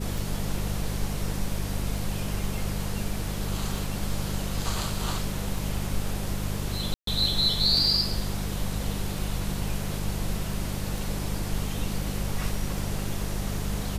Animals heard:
Black-throated Blue Warbler, Ovenbird